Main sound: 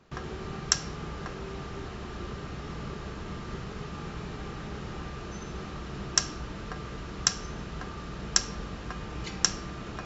valve